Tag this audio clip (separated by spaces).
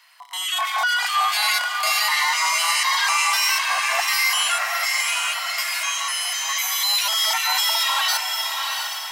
broken digital glitch electric freaky sound-design strange noise futuristic abstract mechanical machine